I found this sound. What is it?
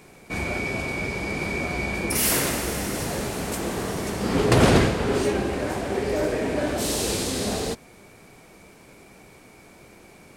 Ambience and walla from a Medellin's metro station with frequent trains passing by Quad. Recorded with Zoom H3-VR.